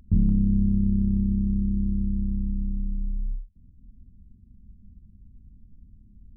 Some self-made 808s using various synthesizers.
heavy, fat, 808